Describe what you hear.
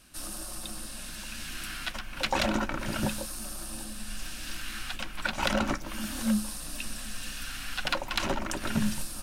Just a regular coffee machine.
recording equipment used - pro tools, mbox 3 and sE Electronics X1
koffein, kaffekokare, kaffe, kettle, cofe, machine